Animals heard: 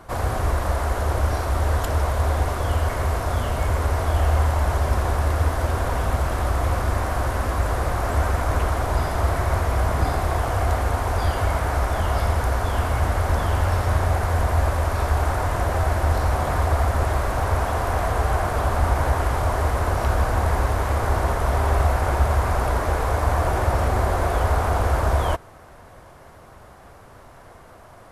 Northern Cardinal